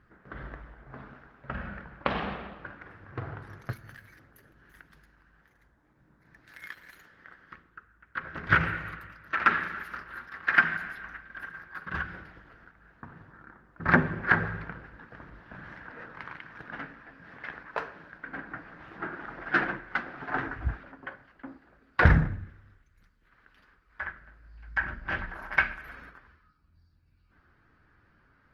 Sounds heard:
door open close, footsteps, keychain